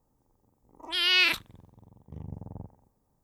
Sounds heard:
meow, purr, cat, domestic animals and pets, animal